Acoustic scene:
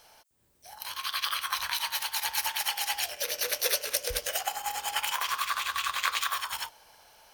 restroom